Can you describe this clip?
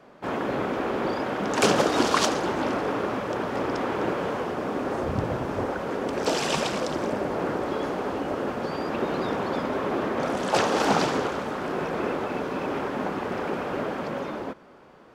Asp attacks riverside and underwater
The predator asp hunting bleaks in the river.
Riverside recorded with the mic of a Panasonic handycam.
Underwater recorded with the mic of a GoPro Hero 3+ cam.
asp, attack, fish, splash, water